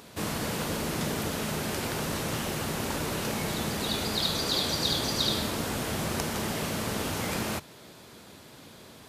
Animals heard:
Ovenbird